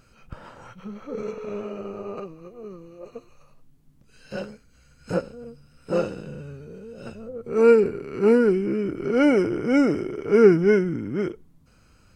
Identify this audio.
110819-002 boca rui#362B30B
A crude recording of wet sound made with my mouth (some funny moans too)
Una grabación cruda de sonidos hechos con mi boca, entre húmedos y expresivos.
grabados con una zoom h4-n
impersonation, vocal, wet-sounds, Zoom-H4N